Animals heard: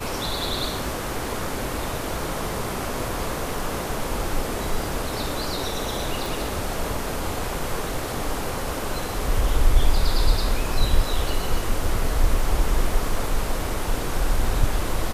Fox Sparrow